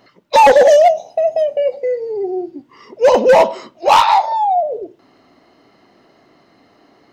Tom-esque Scream 1
A loud painful scream reminiscent of those of Tom in the old "Tom and Jerry" cartoons.
cartoon, hanna-barbera, human, scream, tom-and-jerry